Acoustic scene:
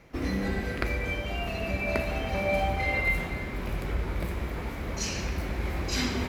subway station